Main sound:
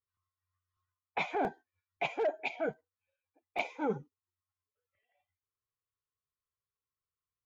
cough